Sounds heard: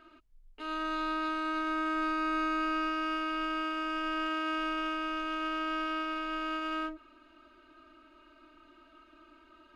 bowed string instrument, musical instrument, music